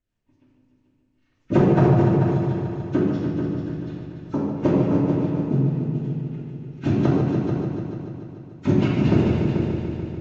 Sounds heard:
thump and thud